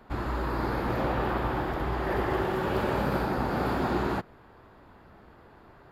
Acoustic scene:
street